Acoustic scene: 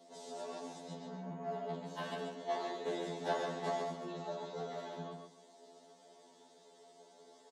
cafe